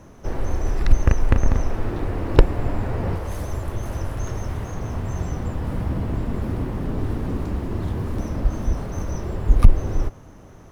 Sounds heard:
bird vocalization and bird call and bird song, bird, wild animals, animal